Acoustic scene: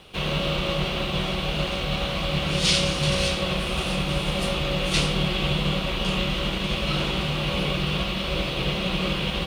elevator